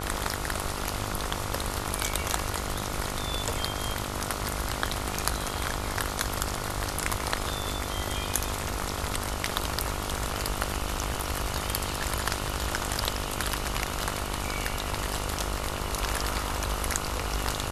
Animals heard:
Black-capped Chickadee, Northern Flicker, Wood Thrush